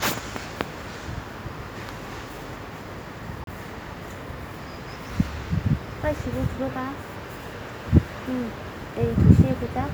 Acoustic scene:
residential area